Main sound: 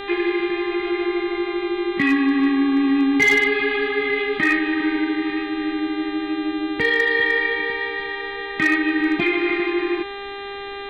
guitar